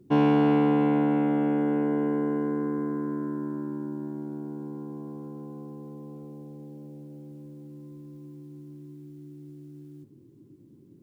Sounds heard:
keyboard (musical), musical instrument, music